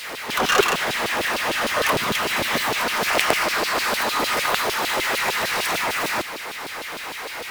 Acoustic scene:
residential area